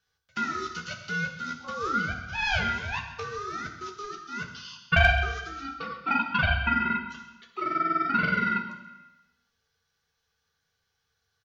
Robot sound effects.